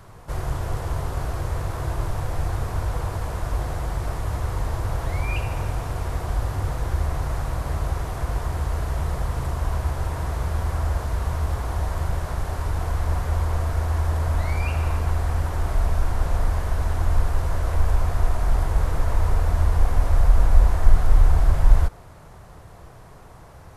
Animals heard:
Great Crested Flycatcher